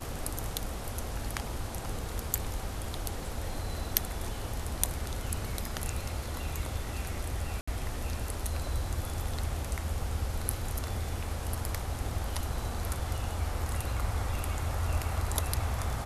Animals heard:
Northern Cardinal